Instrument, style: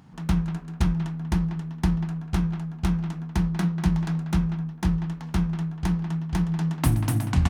drum kit, jazz